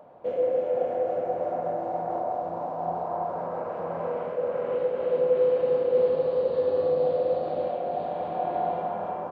Granular drone with a low-pitched base and occasional higher pitches swells.
ambient, drone, granular